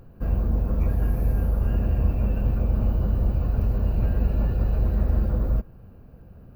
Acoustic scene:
bus